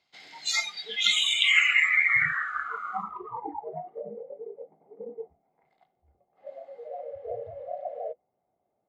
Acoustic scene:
restroom